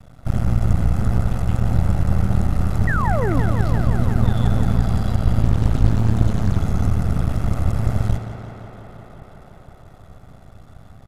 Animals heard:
Downy Woodpecker, unidentified bird